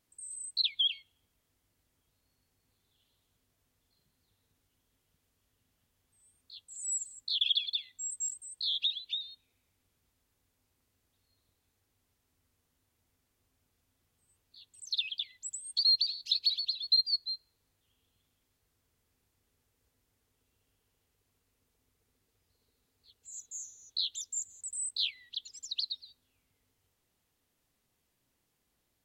Punarinta, laulu / Robin, redbreast, clear song, singing in a quiet environment, parabolic mic (Erithacus rubecula)
Punarinnan puhdasta, kirkasta laulua hiljaisessa ympäristössä. Äänitetty peilimikrofonilla. (Erithacus rubecula)
Äänitetty / Rec: Analoginen nauha, Nagra, Peilimikrofoni / Analog tape, Nagra, Parabolic mic
Paikka/Place: Suomi / Finland / Liljendal
Aika/Date: 1973
Bird, Birds, Birdsong, Field-recording, Finland, Finnish-Broadcasting-Company, Linnunlaulu, Linnut, Lintu, Luonto, Nature, Punarinta, Resbreast, Robin, Soundfx, Suomi, Tehosteet, Yle, Yleisradio